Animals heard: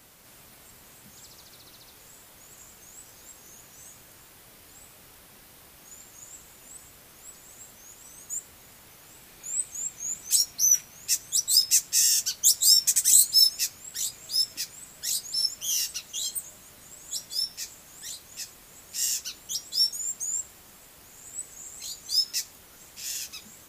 African Gray Flycatcher, Red-cheeked Cordonbleu